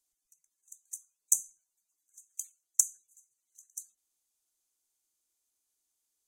shooting a plastic bb gun
gun, airsoft, plastic, gun-cocking